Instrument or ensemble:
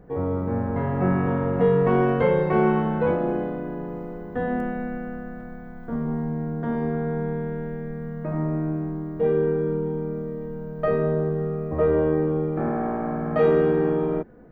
solo piano